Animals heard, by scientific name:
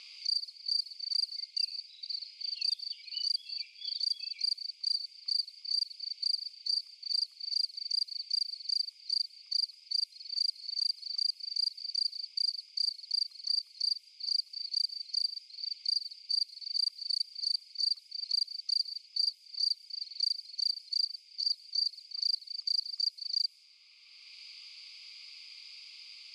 Gryllus campestris